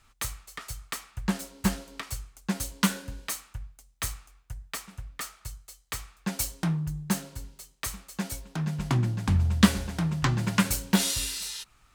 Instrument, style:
drum kit, reggae